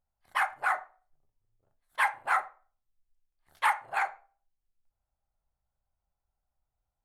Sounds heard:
bark, dog, domestic animals and pets, animal